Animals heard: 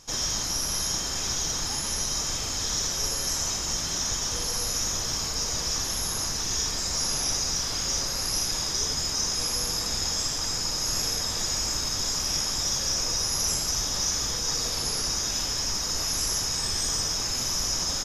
Amazonian Motmot, Speckled Chachalaca, unidentified bird